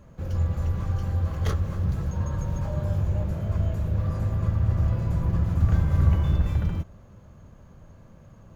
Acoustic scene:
car